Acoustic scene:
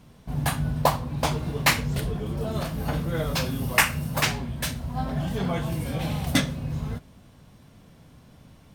crowded indoor